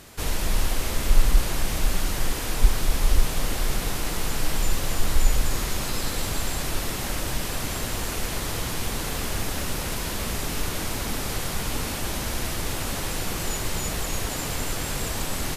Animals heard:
Golden-crowned Kinglet